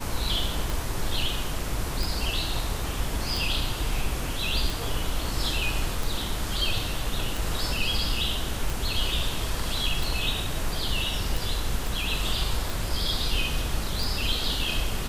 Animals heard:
Red-eyed Vireo